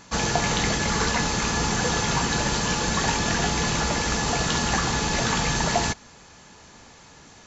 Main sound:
pump